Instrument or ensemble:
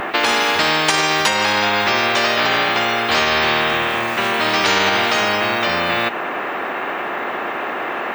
solo piano